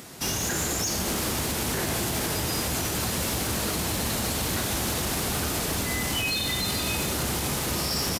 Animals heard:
Hermit Thrush, Northern Parula